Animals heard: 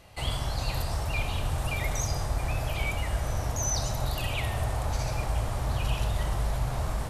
Common Yellowthroat, Gray Catbird, Red-eyed Vireo